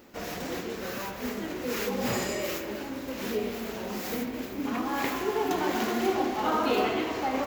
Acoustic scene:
crowded indoor